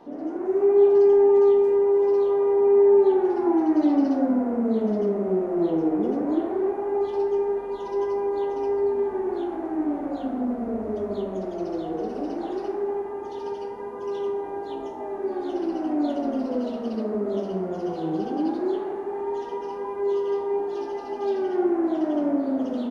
An air raid siren test in Israel . Some birds got really excited ! Recorded with AT822 mic , FR2LE recorder , and edited with Protools LE .